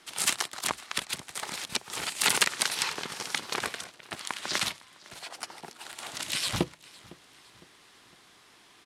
Office File Folder
akten, aktenordner, equipment, fax, file-folder, files, handling, home-office, office, ordner, paper, sort-by, staples, work